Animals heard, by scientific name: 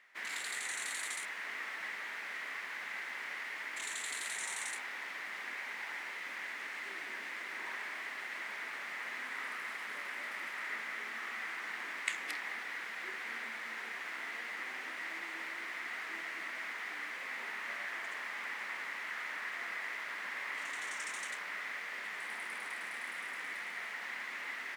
Chorthippus biguttulus